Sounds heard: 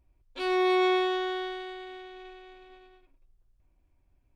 bowed string instrument, musical instrument, music